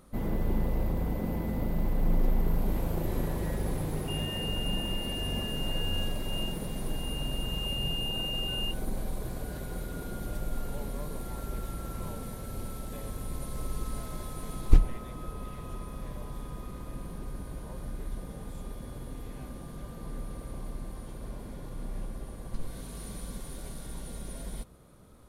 helicopter landing, exit
This recording is real!! Same helicopter, comes in for landing. Interior field recording. Note: Engine does not shut down here.